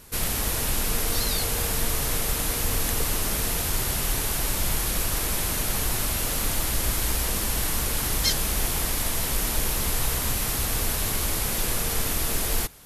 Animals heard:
Hawaii Amakihi